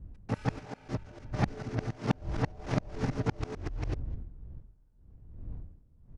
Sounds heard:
drum, drum kit, percussion, musical instrument, music